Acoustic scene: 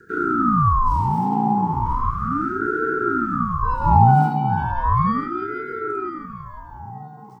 elevator